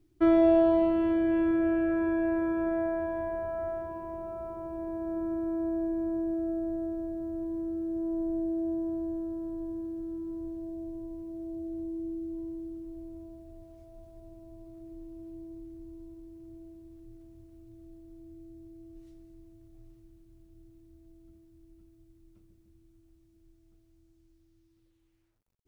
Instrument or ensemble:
grand piano